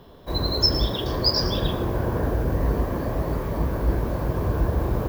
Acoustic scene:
park